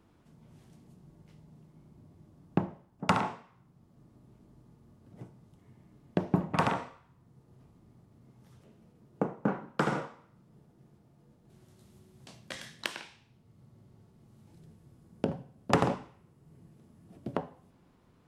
I set a hammer down on a variety of wooden surfaces, so that it could masquerade as someone setting down a big old fire axe in an audiodrama. (It does work to lower the pitch if you're looking for a bigger sound.) Mono recording, Zoom H4 internal mic.